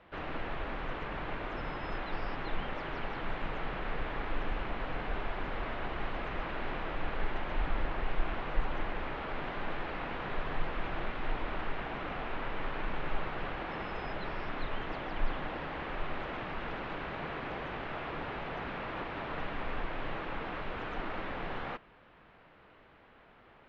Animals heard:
American Pipit, White-crowned Sparrow